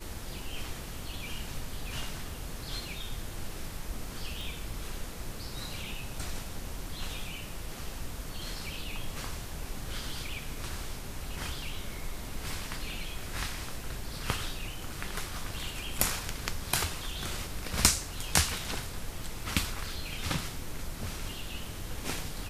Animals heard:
Red-eyed Vireo